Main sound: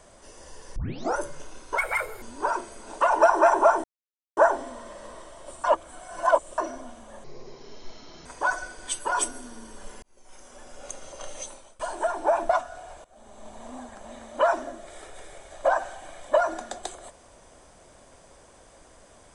dog bark